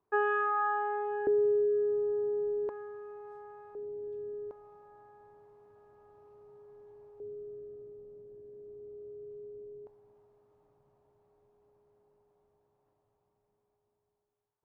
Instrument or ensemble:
grand piano